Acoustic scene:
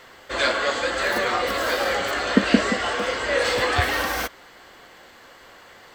cafe